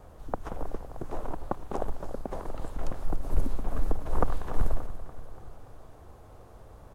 footsteps in the snow
I recorded this audio file with tascam dr-40 walking in the snow